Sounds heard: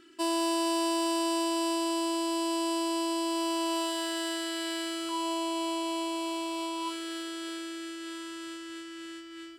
harmonica, musical instrument, music